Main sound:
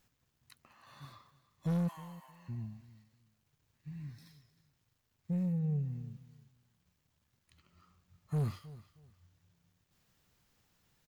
sigh